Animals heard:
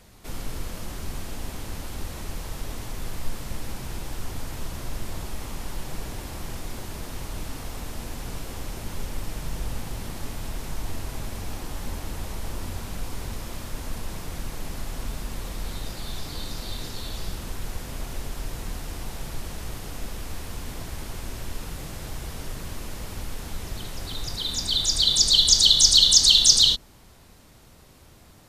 Ovenbird